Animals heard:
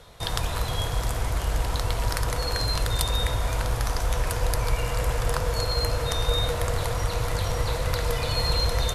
Black-capped Chickadee, Northern Cardinal, Wood Thrush